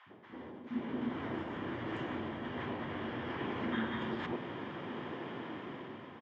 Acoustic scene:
residential area